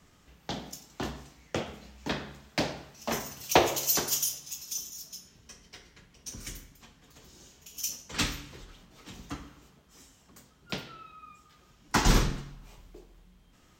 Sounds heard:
door open close, footsteps, keychain